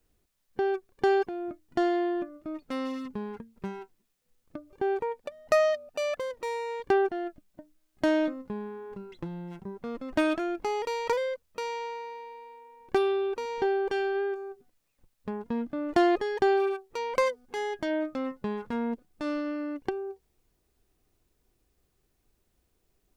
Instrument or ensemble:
acoustic guitar